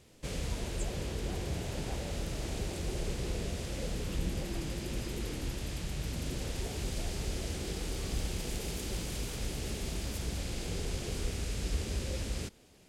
This is the recording of an empty field surrounded by forests.
Recorded with Sound Devices 302 + 2x Primo EM172 Omnidirectional mics. This recording is perfectly looped
ambience, birds, calm, field, nature